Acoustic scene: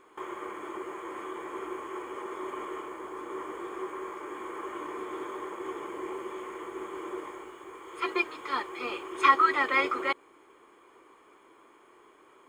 car